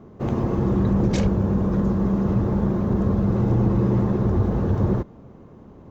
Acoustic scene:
car